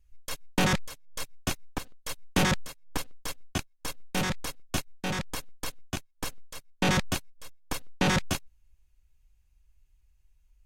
Audio 20Patt 13 100 bpm20
The sound chip of the HR 16 has a LOT of pins. A ribbon cable out to a connection box allows an enormous number of amazing possibilities. These sounds are all coming directly out of the Alesis, with no processing. I made 20 of these using pattern 13, a pattern I'd programmed a long time ago. But I could have made 200.. there's so many permutations.
glitch, Alesis, percussive, circuitbent